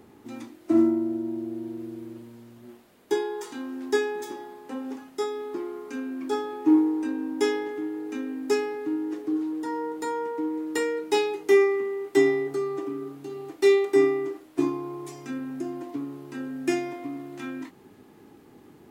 String Fingers
Uneek guitar experiments created by Andrew Thackray
Instrumental, strings